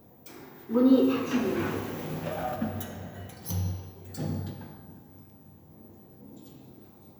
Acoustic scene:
elevator